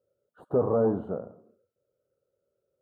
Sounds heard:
human voice